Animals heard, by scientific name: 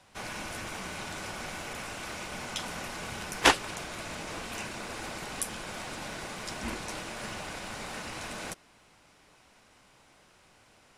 Gryllotalpa gryllotalpa